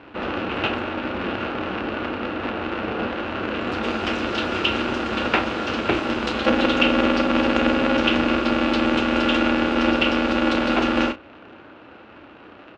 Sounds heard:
microwave, phone ringing, running water